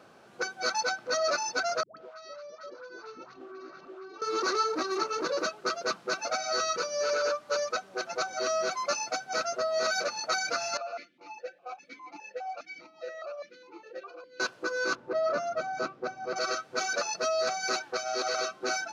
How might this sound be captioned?
Lu Xun Park Harmonica - Shanghai
Lu Xun Park in the Hongkou area of Shanghai is the traditional place for aspiring musicians to gather and practice. Recorded here is a fine example of harmonica playing, Shanghai, People's Republic of China.
practice, musician, echo